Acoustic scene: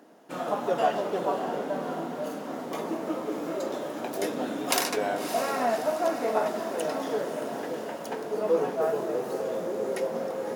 restaurant